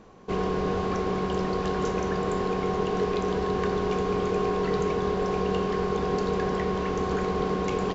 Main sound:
pump